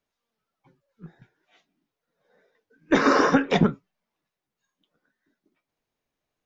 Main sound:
cough